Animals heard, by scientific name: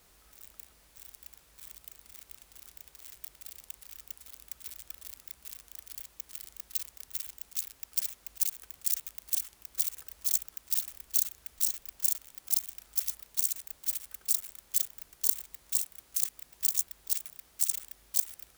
Stauroderus scalaris